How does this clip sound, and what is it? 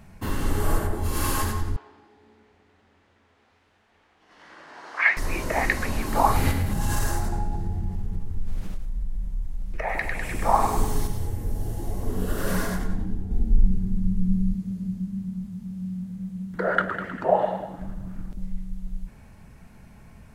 I see dead people horror sound
I recorded myself running my fingers across a metal radiator, and myself saying I see dead people. I then edited it on audacity
creepy, dead, demon, devil, drama, eerie, evil, fear, fearful, ghost, gothic, Halloween, haunted, horror, I, I-see-dead-people, metal, mystery, nightmare, paranormal, people, phantom, radiator, scary, see, sinister, spectre, spooky, terror, thriller